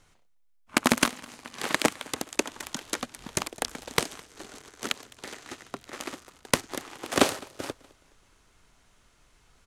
Foley Natural Ice Breaking Sequence Stereo
Sequence, Ice Breaking in Iceland.
Gear : Tascam DR-05
break, breaking, crack, cracking, crunch, crush, foley, ice, ice-crack, iceland, natural, scratch, smash, tascam, winter